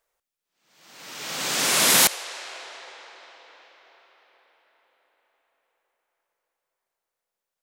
1 Bar Sweep Up / White Noise FX (128 BPM Key G)
This sound was created using Serum and using third party effects and processors on a bus channel. The sound would ideally suite the last bar of a build of a dance track to add tension before the transition to the next section.
1-bar, sweep-up, effect, key-G, sound-effect, rise, EDM, lift, white-noise, 128-tempo, 128-BPM